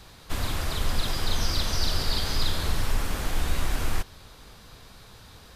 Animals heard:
Louisiana Waterthrush, Ovenbird